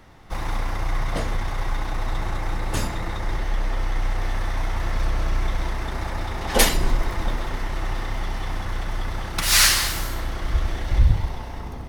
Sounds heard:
truck, motor vehicle (road), vehicle